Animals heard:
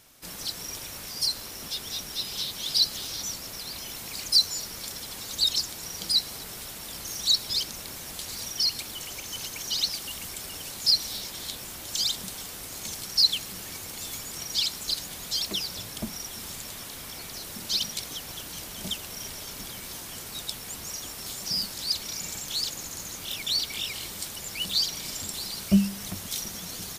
Scarlet-chested Sunbird